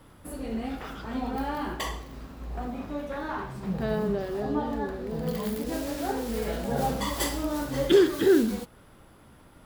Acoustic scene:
restaurant